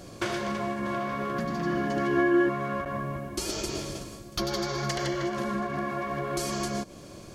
8tr Tape Sounds.